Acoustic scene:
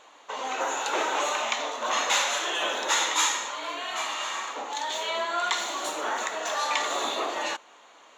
restaurant